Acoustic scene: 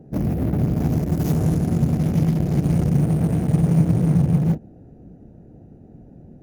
subway